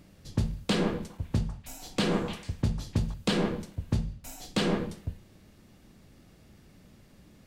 hip hop 5
beat rework with fl studio sequencer and slicex vst + a additional snare. 93 bpm.
Adobe audition for reverb
beat for sampler mpc,sp,...
downtempo, loops